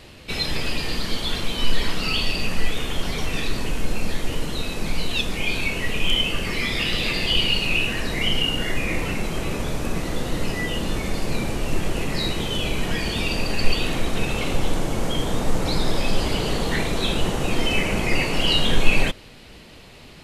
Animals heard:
Apapane, Hawaii Creeper, Iiwi, Red-billed Leiothrix